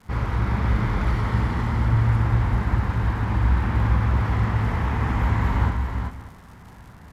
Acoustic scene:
street